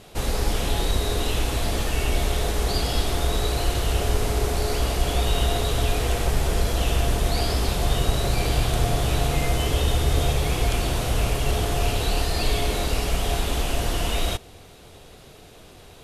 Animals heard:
Eastern Wood-Pewee, Red-eyed Vireo, Wood Thrush